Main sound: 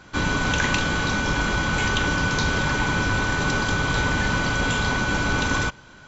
pump